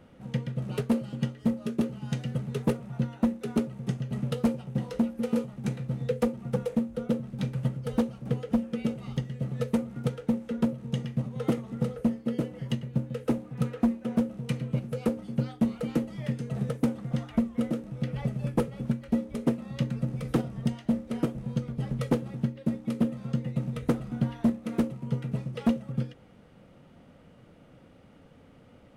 Garifuna Drummers 3
Garifuna Drumming 3, Placencia, Belize
hungu-hungu, Chumba, field-recording, Punta, African, Paranda, Cross-rhythm, Segunda, sisera, loop, Caribbean, drumming, beat, indigenous, tribal, conga, primero, drum, polyrhythm, rhythm, trance, music, Belize, djembe, Garifuna, rhythmic, drums, dance, syncopation, percussion